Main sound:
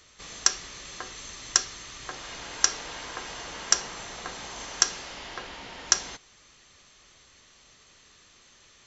valve